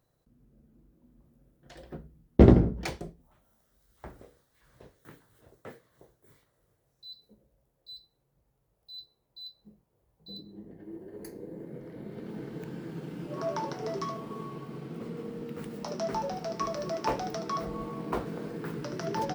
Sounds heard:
door open close, footsteps, microwave, phone ringing